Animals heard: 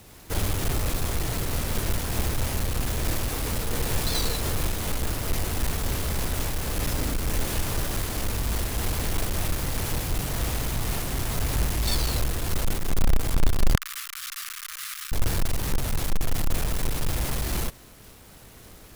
Hawaii Amakihi